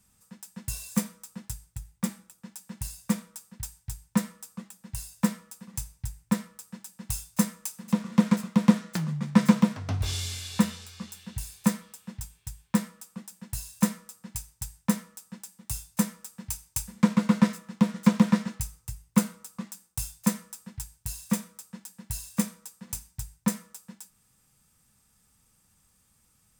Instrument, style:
drum kit, funk